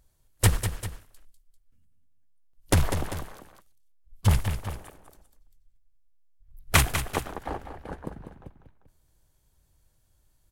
Rock Smash
The sound of a rock being smashed repeatedly.
Made for a short film:
breaking, broken, crumble, earth, hit, hitting, impact, pieces, shatter, smash, smashing, wall